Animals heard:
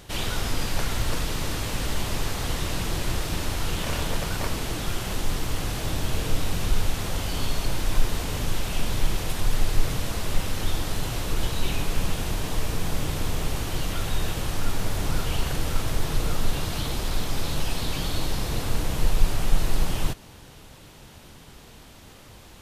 American Crow, Eastern Wood pewee, Ovenbird, Red-eyed Vireo